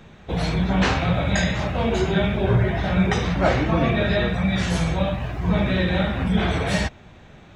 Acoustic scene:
restaurant